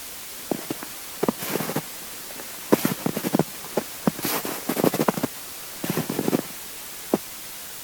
Sneaking around in snow 10 cm-2
Recorded on a trail in the woods in 10 cm deep snow
around, feet, foot, footsteps, freeze, silent, Sneaking, step, steps, stops, walk, walking